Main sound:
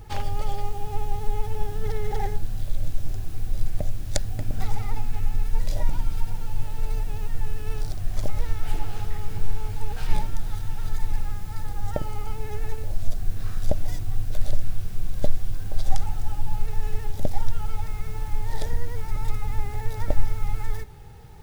mosquito